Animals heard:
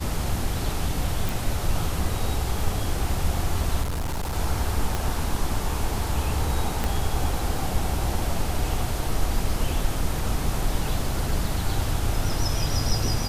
Black-capped Chickadee, Red-eyed Vireo, Yellow-rumped Warbler